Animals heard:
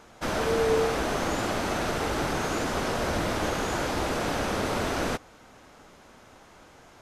White-tipped Dove